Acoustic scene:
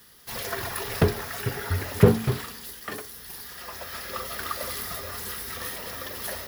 kitchen